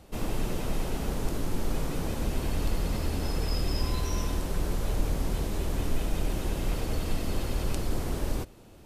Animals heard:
Black-throated Green Warbler, Dark-eyed Junco, Red-breasted Nuthatch